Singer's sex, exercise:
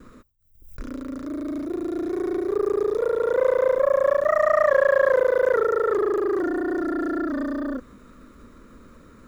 female, scales